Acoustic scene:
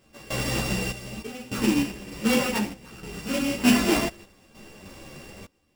elevator